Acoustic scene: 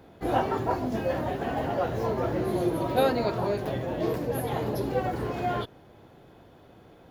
crowded indoor